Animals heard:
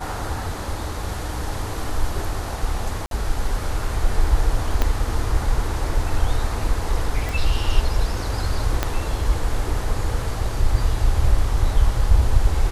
Red-winged Blackbird, Yellow Warbler